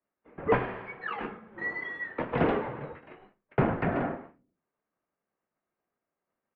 bathroom Entrance door 3
Public washroom push door open and close x1, hard latch on open, softer close hit on door frame, less fan noise in background
hard, hit